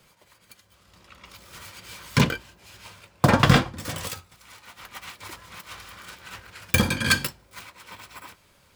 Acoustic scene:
kitchen